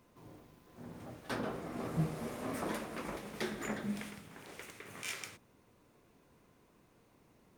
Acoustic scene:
elevator